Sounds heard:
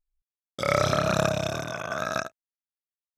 burping and eructation